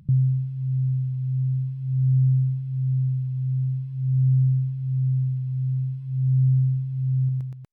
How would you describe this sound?
Detuned sine waves